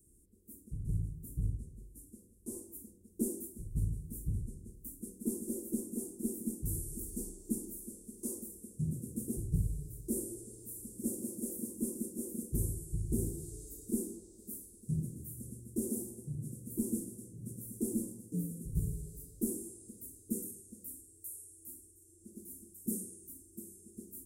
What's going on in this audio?
Drum Solo
Recorded my drums in a big room with my notebook mic, and processed with Audacity to get a better sound.
loop, drums, drum-loop, solo, drum, groovy, percussion, beat